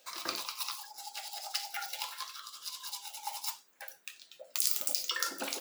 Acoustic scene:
restroom